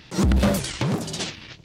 Wobbly pitch-warped tom roll.Taken from a live processing of a drum solo using the Boss DM-300 analog Delay Machine.
drum, lofi, analog, glitch, warped